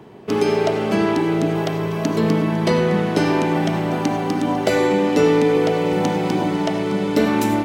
Space Syndrome
A short, funny and weird musical theme, hope you can make use of it :)
cartoon, film, funny, game, loop, movie, music, soundtrack